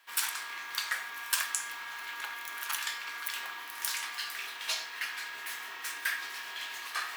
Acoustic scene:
restroom